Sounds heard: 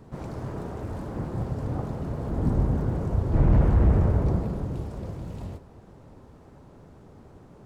thunder, rain, water, thunderstorm